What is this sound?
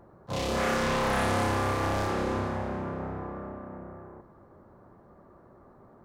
Huge horn I made.
horn, huge, gigantic